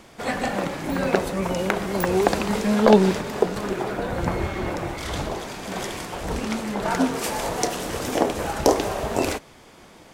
maastricht town sounds
Variation 1) Walking through the city of Maastricht. This was outside of the center, so it's not that crowded, you can even hear some birds. Still there's a bit of traffic driving around.
Recorded with Edirol R-1 & Sennheiser ME66.
people, place, center, walking, field-recording, chatting, driving, town, kids, cars, maastricht, birds, shopping, chattering, city, traffic, centre